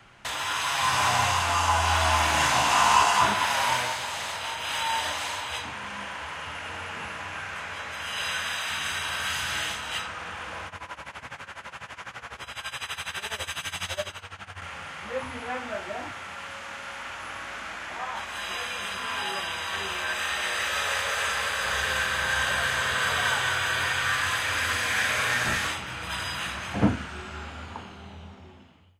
02.10.2015 cutting autoclaved cellular concrete
02.10.2015: around 15.00 p.m. Fieldecordnig made during the ethnographic research on the national road no. 92 in Torzym (Poland).Sound of cutting autoclaved cellular concrete by some workers. Recorded in Motel Chrobry.
fieldrecording, machine, noise, Poland, Torzym, workers